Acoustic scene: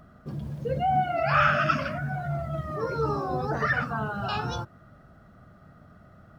residential area